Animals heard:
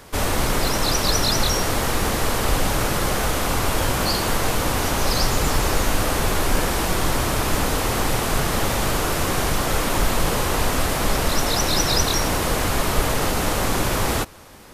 Dusky Flycatcher, MacGillivray's Warbler